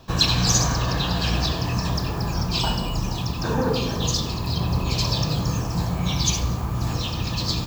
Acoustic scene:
residential area